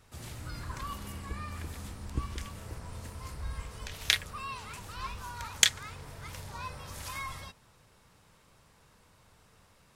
Late summer, 10:00 A.M. on the first Wednesday of the month. Slowly walking past St. Benedict's Elementary between 2nd and 4th. Kids playing as the last tornado siren test of the season goes off at 00:47. as the siren begins, a big empty-sounding truck or school bus goes by. At one point a kid yells tornado. Kids scream. At 02:51 as the siren makes a particularly loud sweep a teacher blows a whistle. Probably means recess is over. My long fiberglass NFB white cane hits various things, the sidewalk, a chain-link fence, light posts, leaves, and the curb at the beginning when I walk on soft ground between 2nd and 3rd where there is no sidewalk. Other traffic along brick streets can be occasionally heard. My mic jostles a bit when I quickly cross 3rd. I end the file a bit before I cross 4th. Recorded with Zoom IQ7 with IPhone SE2020 & Voice Memos, then edited from larger MP4 with Goldwave on the PC.